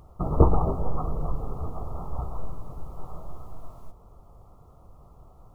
Popcorn Pop 16X Slower
The sound of a single piece of popcorn popping slowed 16 times. What happened in 937 ms now takes 15 seconds. Recording chain: AT3032 stereo microphones - Edirol R44 digital recorder.
popcorn, slow, pop, boom, explode, bang, experimental, forensic-sound